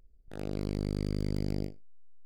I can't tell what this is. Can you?
Music Note 1
Music Note 4
Tags:
music note sample atmosphere stab musicbox Ace Piano Ambiance stabs Loop 5 this Random samples Recording Recording sound effect Erokia Erokia electronic live three fruity pack dj electronica loops substep Wobbles Wobbles beautiful pretty Dub one shot one LFO effects effects wobble wobble noise dubstep sub
5, Ace, Ambiance, atmosphere, dj, effect, electronic, electronica, Erokia, fruity, live, Loop, music, musicbox, note, pack, Piano, Random, Recording, sample, samples, sound, stab, stabs, this, three